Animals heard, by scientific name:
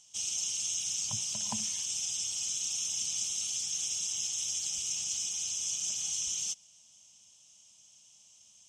Cicada barbara